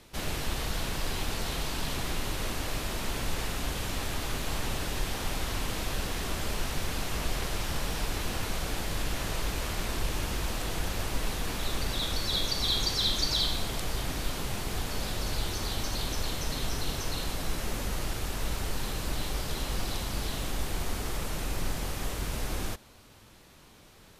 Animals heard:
Ovenbird